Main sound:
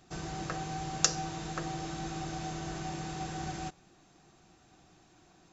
valve